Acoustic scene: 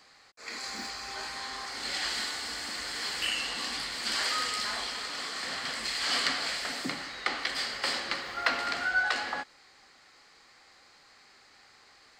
cafe